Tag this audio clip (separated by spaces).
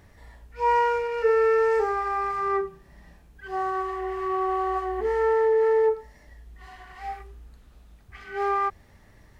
music wind-instrument flute practice CompMusic transverse